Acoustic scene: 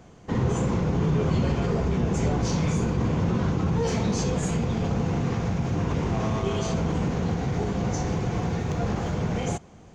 subway